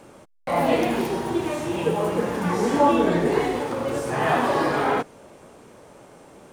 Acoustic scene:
crowded indoor